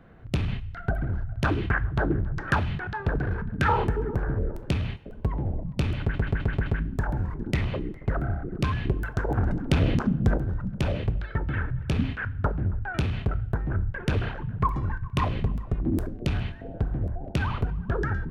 wtfgroove cut
Trashy drumgroove - 31 bars at 110 Bpm with a deranged electronic sequencer created with Reaktor 5
beat, electronic, industrial, sequencer